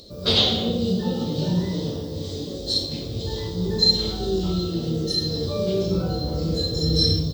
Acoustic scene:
crowded indoor